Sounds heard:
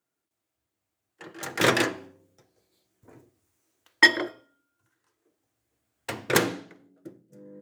cutlery dishes, microwave